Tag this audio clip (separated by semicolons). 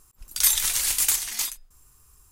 glass; shuffle